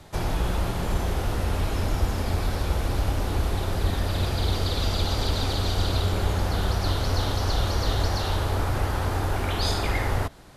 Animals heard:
Gray Catbird, Ovenbird